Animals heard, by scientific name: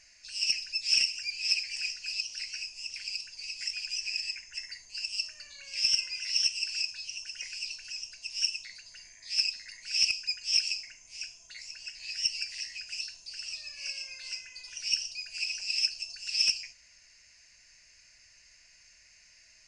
Dendropsophus minutus, Dendropsophus nanus, Leptodactylus podicipinus, Physalaemus albonotatus